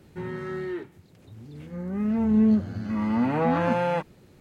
Amb cowboy cow dog gaucho
Herd of cows, with gauchos cowboys whistling and dogs barking.